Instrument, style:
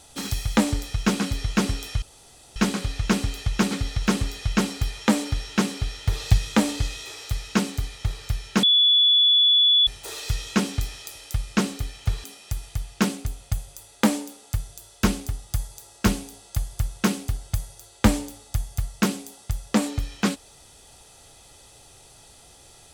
drum kit, rock